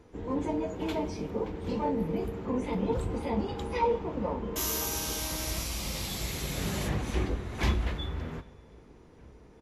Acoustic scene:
bus